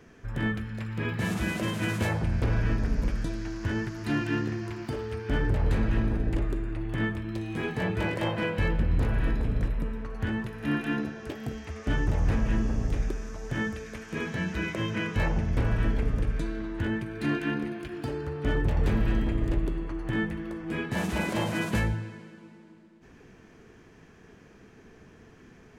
waiting 57sec
exclusively done with logic pro.. main sounds used are violins N persian santoor to give that mid-east feel to it.
I named it waiting, coz i feel thats what its use for in a clip where you have a brief intersession ...pondering , contemplating or whatever....
MID-EAST, santoor, Style, violins